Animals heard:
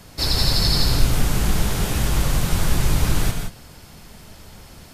Dark-eyed Junco